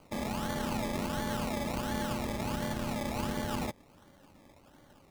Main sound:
fan